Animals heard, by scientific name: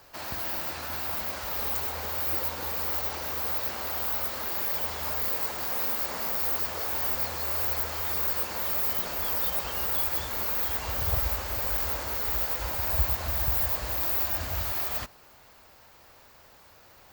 Tettigettula pygmea